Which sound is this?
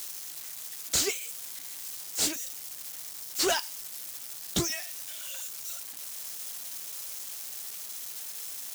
Hit Cries 1
hit, gasp, cries, yell, blood